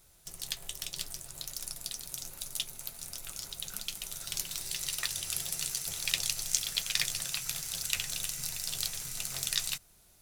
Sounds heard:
bathtub (filling or washing), domestic sounds and home sounds